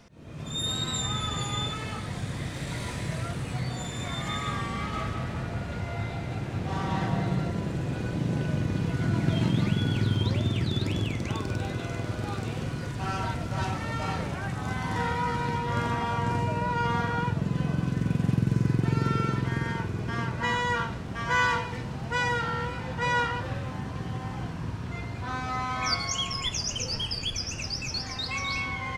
LS 33498 PH Street
Street ambience before new year in Philippines.
I made this recording during the afternoon of December 31st of 2016, in a street of Calapan city (Oriental Mindoro, Philippines).
You can hear heavy traffic, many people talking, walking, and using horns.
Recorded with an Olympus LS-3 and a Luhd PM-01M mono microphone (Primo em172).
Fade in/out and high pass filter 120Hz -6dB/oct applied in Audacity.
ambience, city, field-recording, horns, new-year, people, Philippines, street, talking, traffic, vehicles, voices